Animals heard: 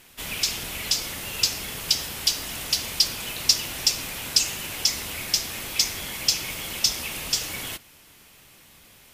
Northern Double-collared Sunbird